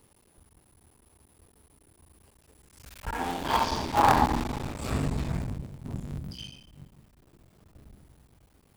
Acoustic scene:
elevator